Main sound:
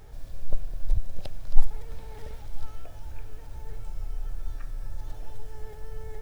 mosquito